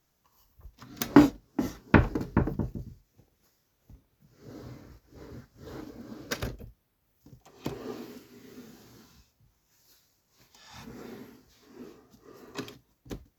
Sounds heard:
wardrobe drawer open close